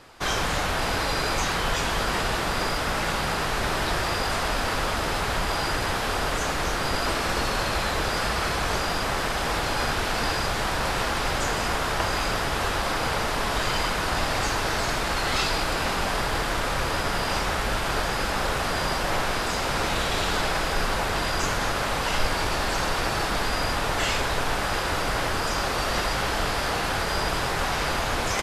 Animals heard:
Crimson-fronted Parakeet, Rufous-capped Warbler